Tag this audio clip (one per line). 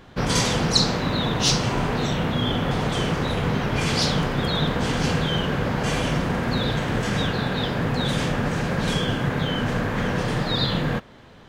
background
spring
suburban
suburb
soundscape
Pretoria
outside
city
birds
ambient
cars